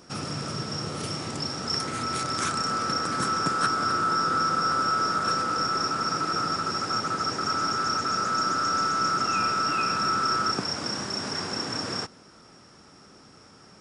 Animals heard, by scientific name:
Magicicada septendecim